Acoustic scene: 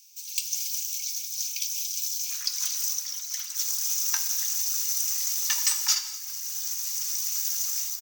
kitchen